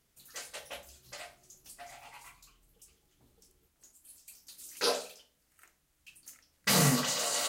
Diarrhea sounds recorded in the WC. WARNING! Really disgusting sound.